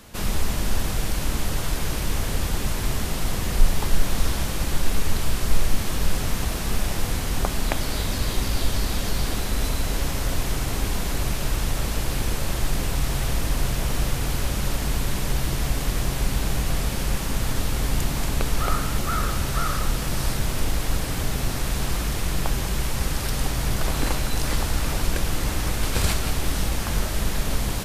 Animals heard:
American Crow, Black-throated Green Warbler, Ovenbird